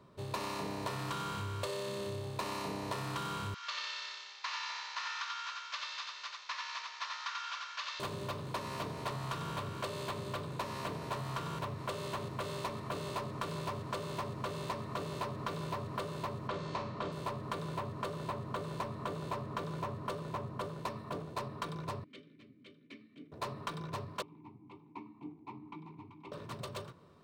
Tokyo - Drum Loop 2
Made from recordings from a drum museum in Tokyo. It's two one bar loops with effects thrown at it. Done in 2009 so I've idea what I did but has resonators, delays, distortion etc and lots of compression. Starts off relatively straight forward, gets dubby. Recorded on a Zoom H4, mixed in Ableton Live. 117bpm